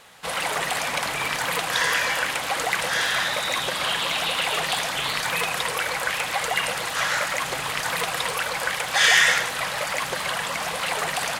Gentle Stream Natural Stream Sound
Relaxing soothing sound of a gentle stream in the Scottish borders. Flowing water Natural sounds of Scotland.
Album: Sounds Of Scotland Vol 1(2018)
Enhance your well-being and feel more comfortable with relaxing sounds of nature. Running water river stream recorded in Duns, Scotland.
Nature sounds have a positive effect on the mind and body. Bring nature inside - or anywhere you go.
Experience the benefits of nature sounds, all day or overnight.
Promotes rest, peace of mind, and good overall health.
woodlands, day, flowing, splash